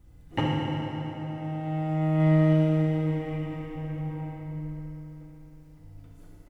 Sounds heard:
bowed string instrument, musical instrument, music